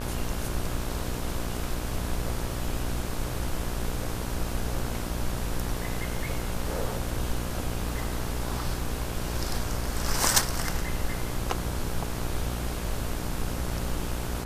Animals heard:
American Robin